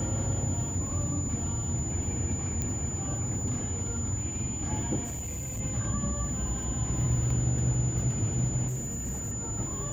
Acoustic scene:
bus